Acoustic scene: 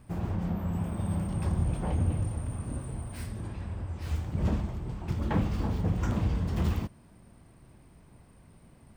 bus